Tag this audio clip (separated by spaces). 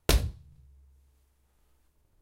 percussion zoom drum condom bassdrum rubber bass kick h2